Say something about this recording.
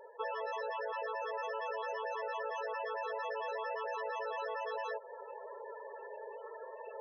slot machine
j, tracker